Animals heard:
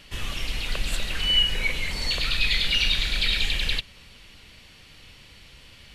Apapane